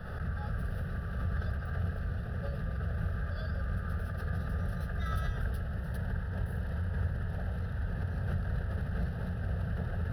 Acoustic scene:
car